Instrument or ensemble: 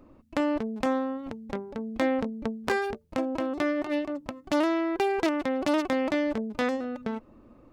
acoustic guitar